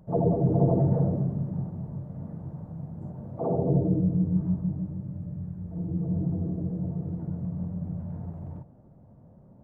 GGB 0317 suspender NE42SE
Contact mic recording of the Golden Gate Bridge in San Francisco, CA, USA at NE suspender cluster 42, SE cable. Recorded February 26, 2011 using a Sony PCM-D50 recorder with Schertler DYN-E-SET wired mic attached to the cable with putty. This is one quarter of the way across the span, heading south.